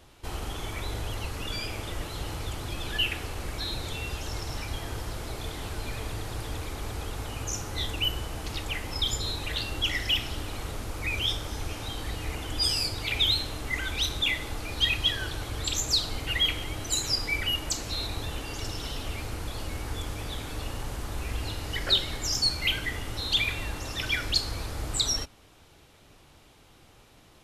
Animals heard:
Eastern Towhee, Gray Catbird